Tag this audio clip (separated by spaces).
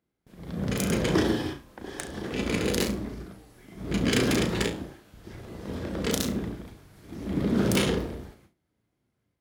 chair hardwood-floor wheels